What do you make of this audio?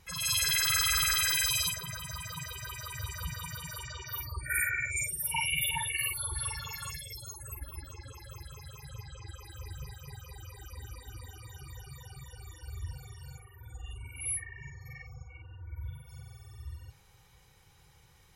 science fiction noise